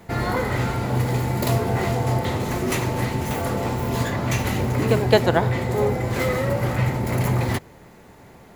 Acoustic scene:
crowded indoor